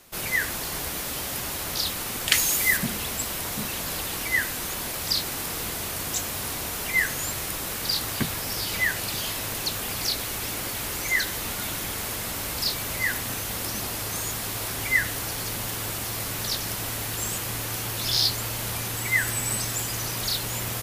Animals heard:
African Black-headed Oriole